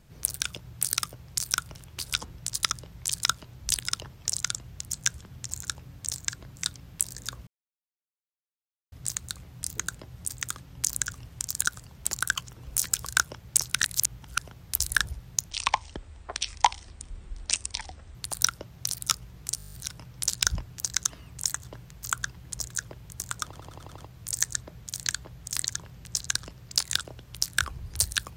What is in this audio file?
ASMR Mouth Sounds 1
Relaxing ASMR mouth sounds
sounds, relax, saliva, mouth